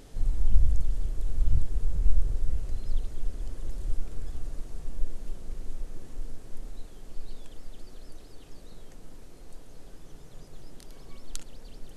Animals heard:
Hawaii Amakihi, Warbling White-eye